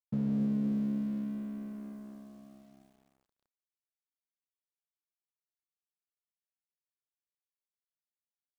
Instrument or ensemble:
timpani